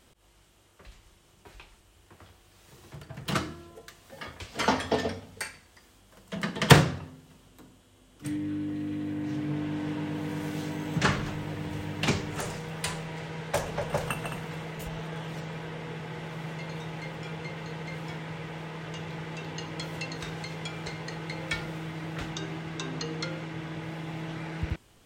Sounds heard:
footsteps, microwave, phone ringing, window open close